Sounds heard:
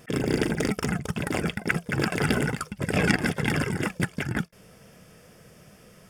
gurgling, water